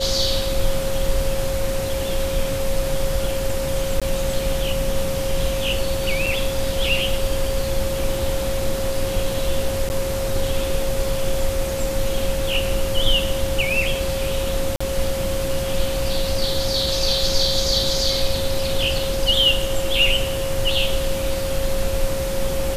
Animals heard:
Ovenbird, Red-eyed Vireo, Scarlet Tanager